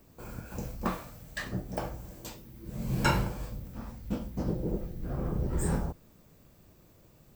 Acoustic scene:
elevator